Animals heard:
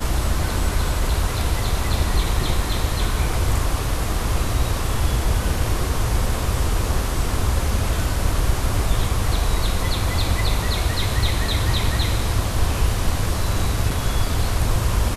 Northern Cardinal